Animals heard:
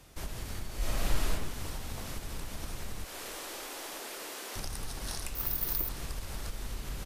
Black-throated Green Warbler